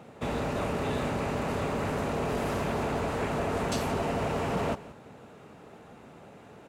URBAN BUS BARCELONA BETWEEN MOTOR AND REAR DOORS
Urban Bus of Barcelona rec. back side between motor and doors
ZOOM H6 ms mic
Barcelona, bus, interior, public, TMB, transport, transportation